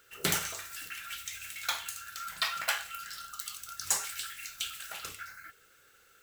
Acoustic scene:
restroom